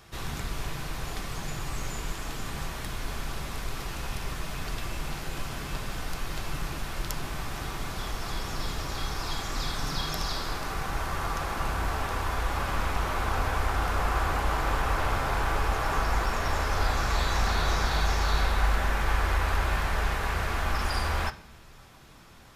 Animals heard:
Blackburnian Warbler, Ovenbird, Red Squirrel, Red-breasted Nuthatch